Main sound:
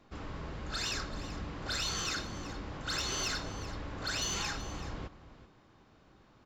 slide rail